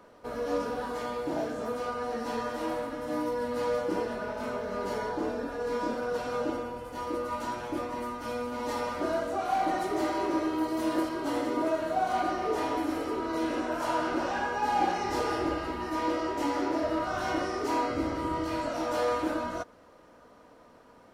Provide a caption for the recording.
Istanbul musician in transition
Record the street musican at the transition near pier
field-recording, streetmusican, city, Istanbul